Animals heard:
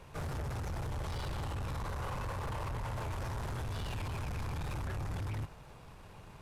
American Robin, Gray Catbird